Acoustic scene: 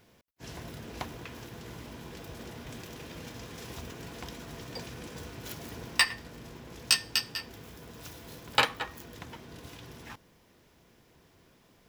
kitchen